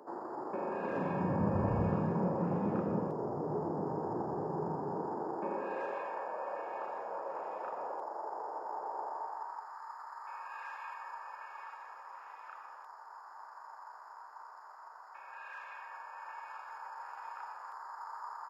DABEL Jérémy 2016 2017 submarine
A submarine in the depths of the ocean.
I used the record of a metallic sound where someone beats a metallic radiator constantly. I applied the Paulstrech effect, I high pitched it and I added some reverb to imitate the clunking sound of the ocean’s depths. I used also the sound of one beat on a metallic surface, I applied on it the Wahwah effect, the Paulstrech effect, I added some reverb and high pitched it too. I duplicated it to make it repeat at some constant times in case to reproduced a submarine’s sonar like sound.
• Typologie (Cf. Pierre Schaeffer) : continu complexe (X) avec des impulsions complexes (X’)
• Morphologie (Cf. Pierre Schaeffer) :
1. Masse : son cannelés
2. Timbre harmonique : strident
3. Grain : rugueux
4. Allure : sans vibrato
5. Dynamique : douce
6. Profil mélodique : serpentine
7. Profil de masse : site, différentes variations